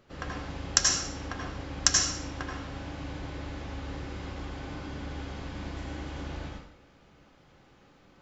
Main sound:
valve